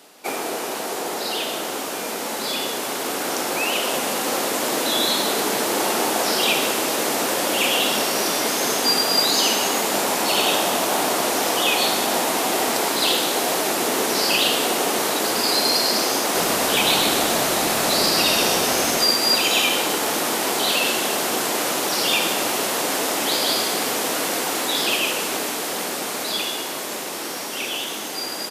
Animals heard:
Black-throated Blue Warbler, Black-throated Green Warbler, Great Crested Flycatcher, Red-eyed Vireo, Unknown